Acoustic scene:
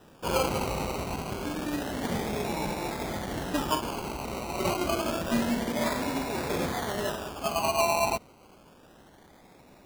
subway station